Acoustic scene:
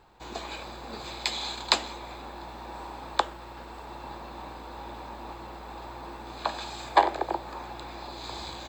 elevator